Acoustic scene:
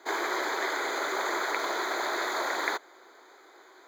park